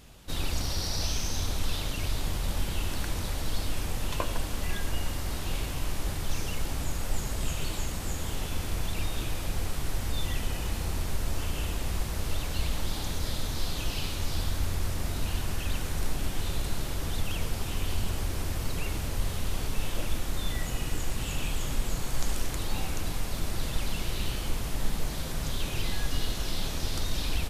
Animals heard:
Black-and-white Warbler, Black-throated Blue Warbler, Ovenbird, Red-eyed Vireo, Wood Thrush